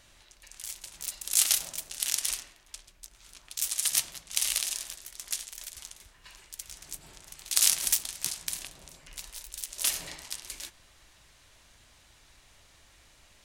metal shop hoist chains thick rattle clack slap2
chains, hoist, metal, rattle, shop, thick